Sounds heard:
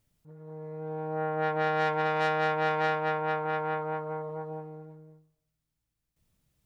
brass instrument, musical instrument, music